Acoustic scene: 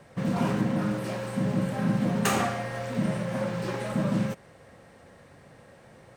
cafe